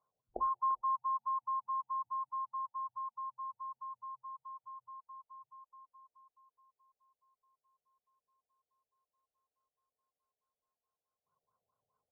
Bronze Bell 1
A stereo recording of a small bronze bell struck with a wooden striker. Rode NT 4 > FEL battery pre-amp > Zoom H2 line in.
bell, bronze, ding, percussion, ring, stereo, xy